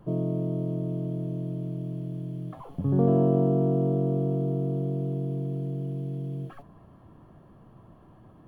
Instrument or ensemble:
electric guitar